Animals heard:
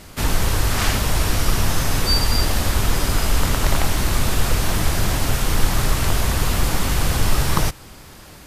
Black-throated Green Warbler